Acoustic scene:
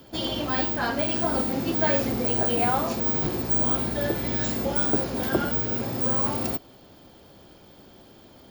cafe